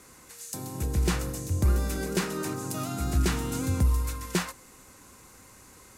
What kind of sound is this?
VHS Electric Smoke by DSQR 110 bpm
A music loop I just made while trying out a new virtual drum machine. It has something old school to it. I hope you'll find it useful.
loop, music, jazz, 80s, 110bpm, drums, chillout, background, 90s, breakbeat, smooth